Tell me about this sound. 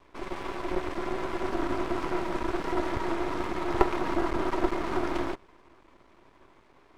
Water running out of the water tap.